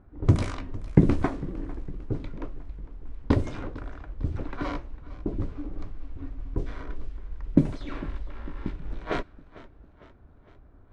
18 Footsteps on wood; present; near; second floor
Footsteps on wood; present; near; second floor
squeaky